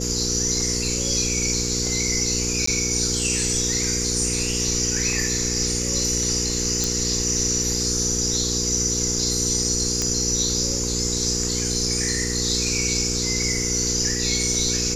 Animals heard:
Black-billed Thrush, Buff-throated Saltator, Paradise Tanager, Plumbeous Antbird, White-rumped Sirystes, unidentified bird